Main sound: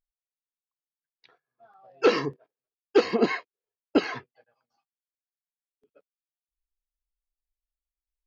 cough